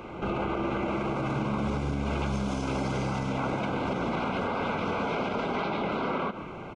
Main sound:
airplane